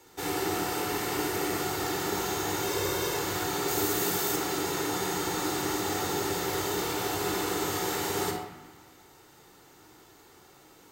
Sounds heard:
vacuum cleaner